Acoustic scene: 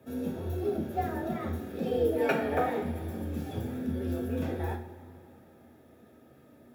restaurant